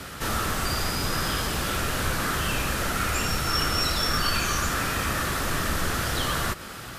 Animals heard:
American Crow, Black-throated Green Warbler, Red-eyed Vireo